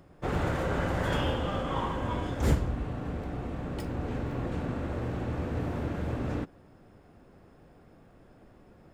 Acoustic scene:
subway